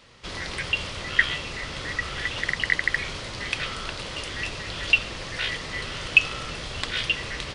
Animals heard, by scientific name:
Boana bischoffi, Scinax perereca, Sphaenorhynchus surdus